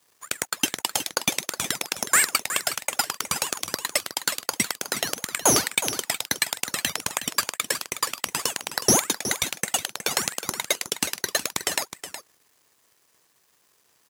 Ethnic modulation loop 8 bars 140 bpm
A nice ethnic percussion loop with alot of modulation.